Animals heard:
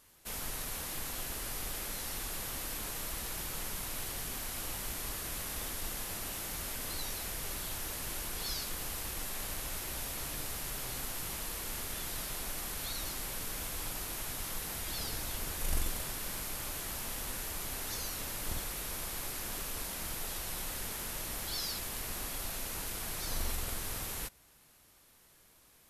Hawaii Amakihi